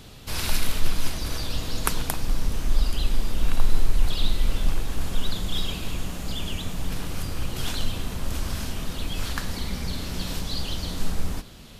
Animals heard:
Black-and-white Warbler, Chestnut-sided Warbler, Eastern Wood pewee, Red-eyed Vireo